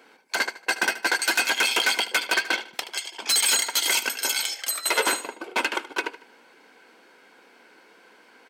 Sounds For Earthquakes - Spoon Cup Plate
I'm shaking a plate, cup and spoon. Recorded with Edirol R-1 & Sennheiser ME66.